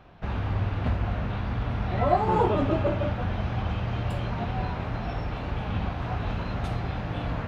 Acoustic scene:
residential area